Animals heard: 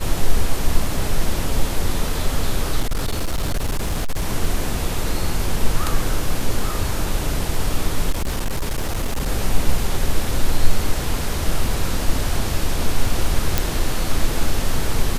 American Crow, Eastern Wood pewee, Ovenbird